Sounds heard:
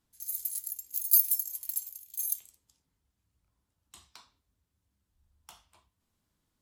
keychain, light switch